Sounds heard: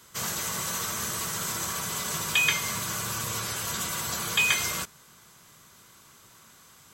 phone ringing, running water